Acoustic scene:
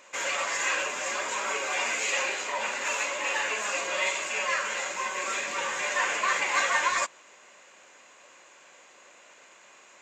crowded indoor